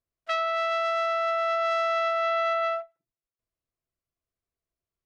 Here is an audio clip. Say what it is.
Part of the Good-sounds dataset of monophonic instrumental sounds.
sample, trumpet